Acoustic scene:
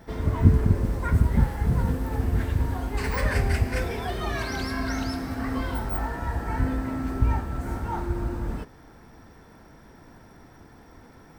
park